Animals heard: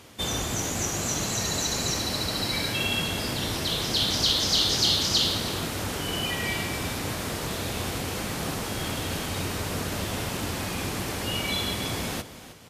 Black-and-white Warbler, Ovenbird, Pine Warbler, Wood Thrush